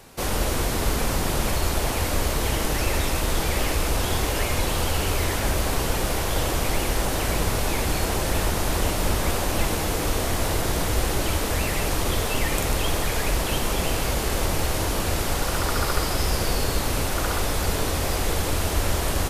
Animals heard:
American Robin, Orange-crowned Warbler